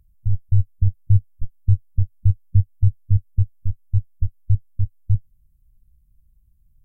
HITTING MICROPHONE 01
sonido de golpe sobre la cabeza del micrófono